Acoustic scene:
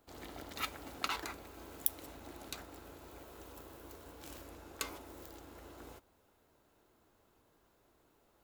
kitchen